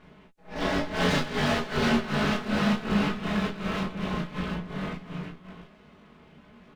UFO Slowdown
A UFO slows down... A Sci-Fi sound effect. Perfect for app games and film design. Sony PCM-M10 recorder, Sonar X1 software.